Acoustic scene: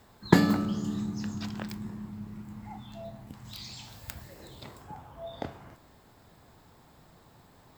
park